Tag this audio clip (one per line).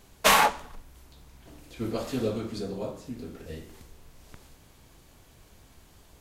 shiver
nails